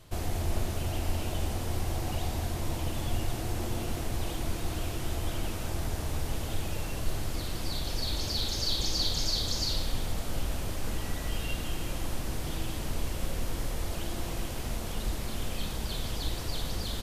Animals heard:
Ovenbird, Red-eyed Vireo, Wood Thrush